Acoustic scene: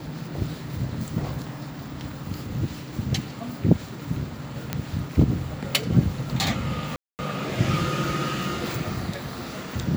residential area